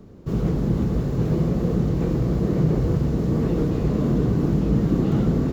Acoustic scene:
subway